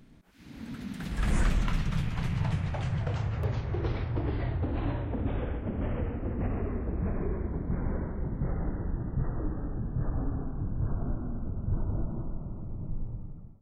An attempt to make a going into slow motion type sound.
motion, power-down, power-down-slow, request, slower, wind-down